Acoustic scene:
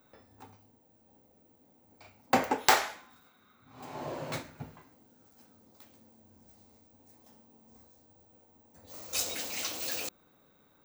kitchen